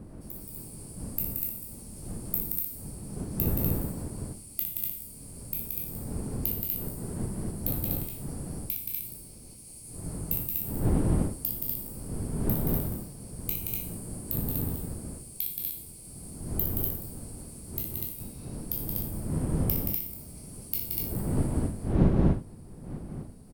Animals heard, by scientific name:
Leptophyes laticauda